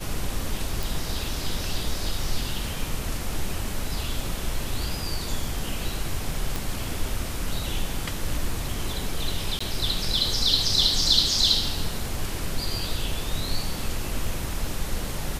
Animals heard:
Eastern Wood pewee, Ovenbird, Red-eyed Vireo